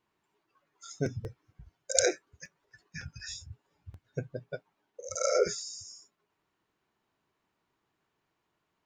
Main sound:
laughter